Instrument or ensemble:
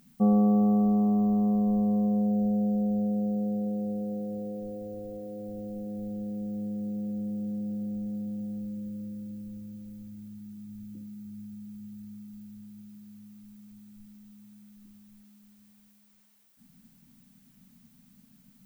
folk harp